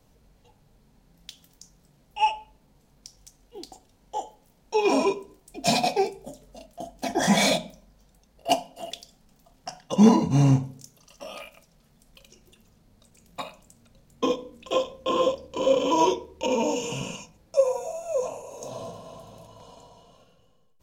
Slit Throat
I used dripping water for the blood effect.
sfx, soundeffect, troat-slice